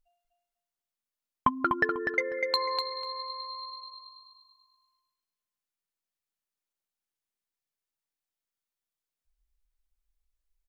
FX Made up mobile phone alerts Samsung iphone SYNTHY
Samsung or iphone style alert tones, made by converting existing mobile phone tones to midi and then playing with a synth (omnisphere) and changing the odd note.
alert, bing, bong, buzz, iphone, mobile, phone, samsung, telephone